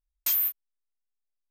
this series is done through layering and processing many samples of drum sounds i synthesised using various plugins namely xoxo's vst's and zynaddsubfx mixed with some old hardware samples i made a long time ago. there are 4 packs of the same series : PERC SNARE KICK and HATS all using the same process.
synthetic, hi-hat, hithat, drums, layered, hats, high, processed, hat, hihat, hh, percussive